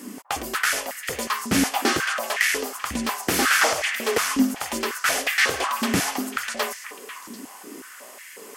killdacop drums 136 21
Segmented group of loops from a self programmed drums.Processed and mixed with some effects.From the song Kill the cop
rock, drum